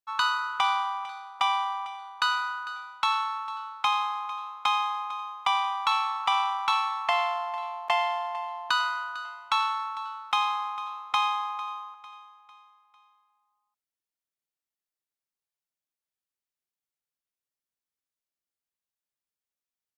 A short creepy piano sound perfect for a videogame.
calm, creepy, magic, meditation, music, noise, piano, spa, study, wave, Zen